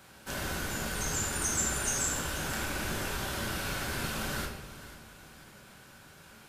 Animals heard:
Blackburnian Warbler, Red-eyed Vireo